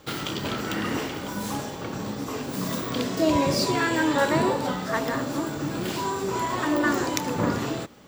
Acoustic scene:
cafe